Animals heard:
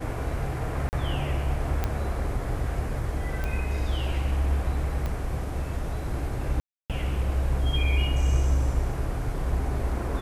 Veery, Wood Thrush